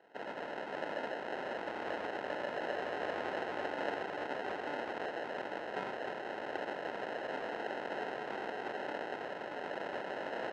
city square calm quiet city tone and occasional cars pass child voice distant ambulance Marseille, France MS
calm, city, France, Marseille, quiet, square, tone